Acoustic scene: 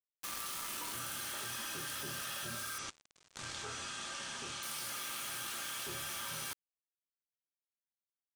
restroom